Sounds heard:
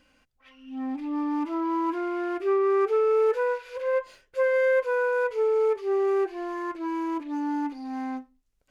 wind instrument and woodwind instrument, musical instrument, music